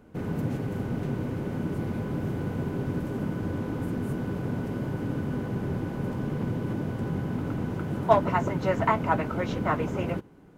Inflight Landing Warning
Inflight ambiance cabin noise. Hostess warns that the plane is about to land.Recording - Edirol R-09 internal mics. "All passengers and crew should be seated with their seatbelts securely fastened. The cabin lights will remain dimmed for landing..."